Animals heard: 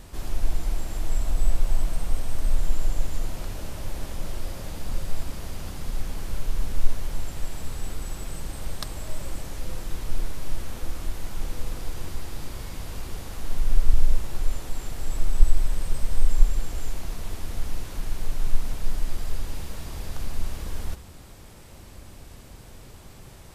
Dark-eyed Junco, Golden-crowned Kinglet